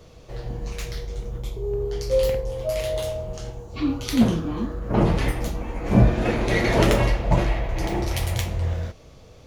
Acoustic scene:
elevator